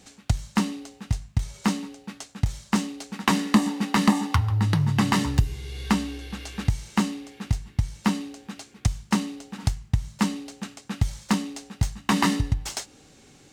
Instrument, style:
drum kit, funk